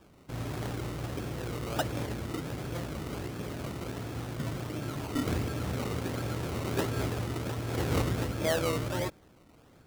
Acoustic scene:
subway